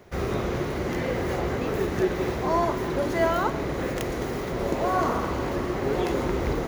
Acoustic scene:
crowded indoor